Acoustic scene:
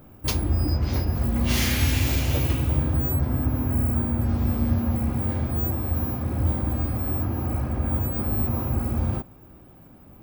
bus